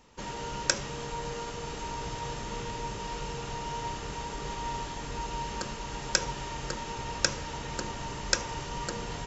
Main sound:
valve